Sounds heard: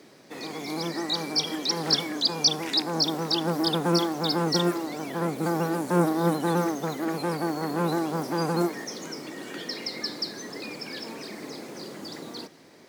buzz, bird, insect, wild animals, animal